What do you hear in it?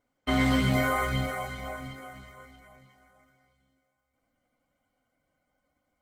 A synth horror sting